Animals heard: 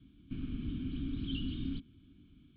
Ovenbird, Red-eyed Vireo